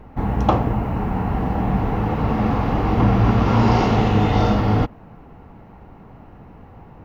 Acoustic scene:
residential area